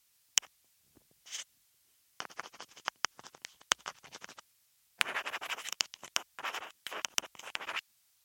Rubbing a nail directly on a contact mic. This could be suitable layered as a foley sound to serve in place for writing with a pencil, pen, or chalk. If necessary, EQ out some top end if it's too metallic sounding or adjust for speed and pitch.
scratchy, paper, pen, piezo, writing, contact-mic